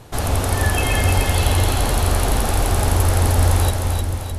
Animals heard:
Wood Thrush